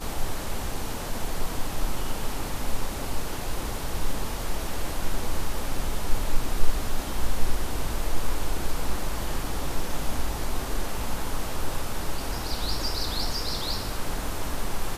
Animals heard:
Common Yellowthroat